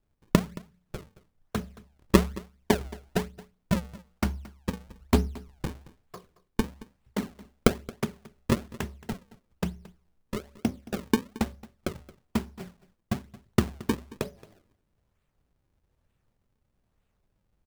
slapping a medium-sized wooden box. recorded with a TASCAM DR-07 mk2. unprocessed.